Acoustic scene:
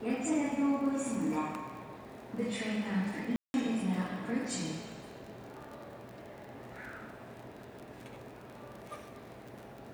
subway station